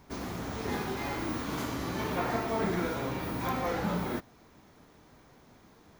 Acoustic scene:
cafe